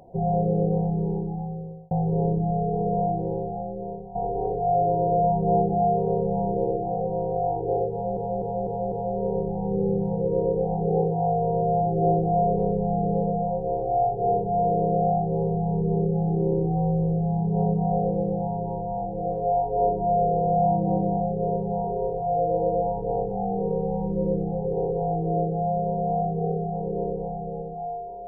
This sample is part of the "SineDrones" sample pack. 2 minutes of pure ambient sine wave. Dense weird horror and dark atmosphere. A bit higher frequencies than 'Sine Drone 01'.
ambient, atmosphere, drone, reaktor, sine-waves